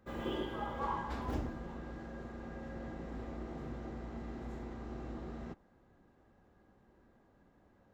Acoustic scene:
subway